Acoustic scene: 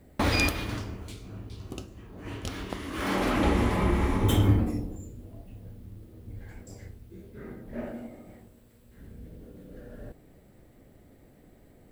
elevator